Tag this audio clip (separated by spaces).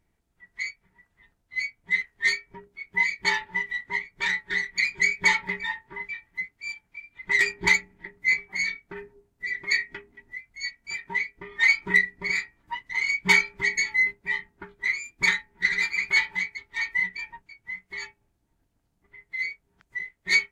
bucket creak cringe metal sqeak